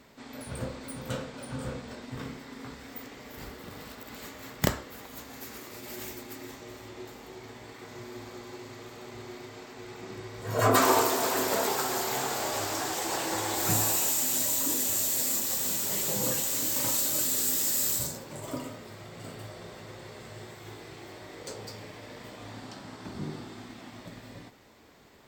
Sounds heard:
light switch, running water, toilet flushing